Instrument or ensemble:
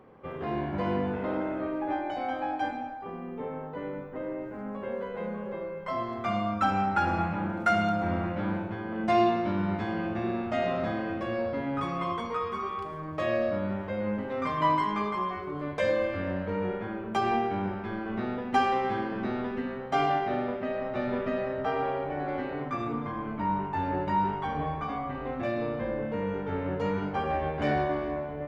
solo piano